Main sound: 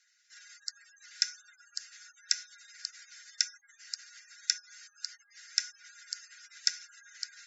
valve